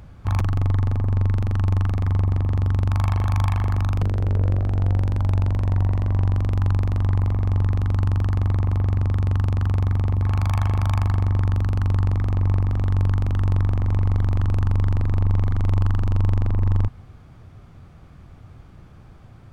9-tunnelling machine
"Interstellar Trip to Cygnus X-1"
Sample pack made entirely with the "Complex Synthesizer" which is programmed in Puredata
experimental, modular, idm, ambient, pd, rare, puredata, analog